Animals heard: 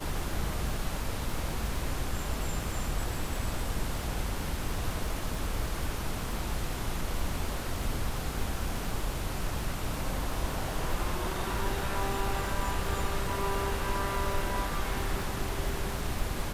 Golden-crowned Kinglet